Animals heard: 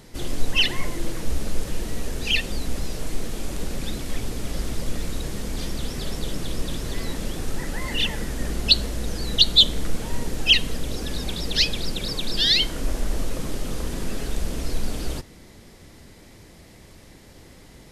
Chinese Hwamei, Hawaii Amakihi, House Finch